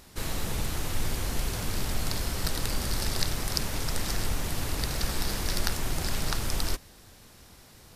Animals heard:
Winter Wren